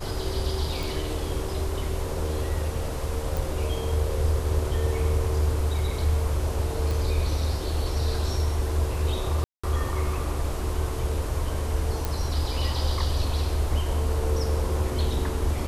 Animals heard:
Common Yellowthroat, Gray Catbird, Northern Waterthrush, unidentified bird